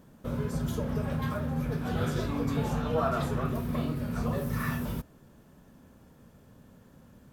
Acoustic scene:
crowded indoor